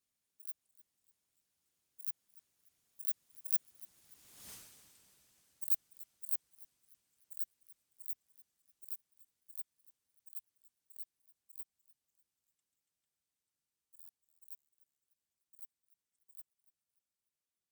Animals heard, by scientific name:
Tessellana orina